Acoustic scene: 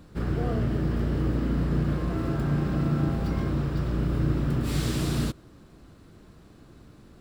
subway